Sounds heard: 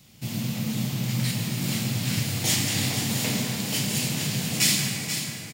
footsteps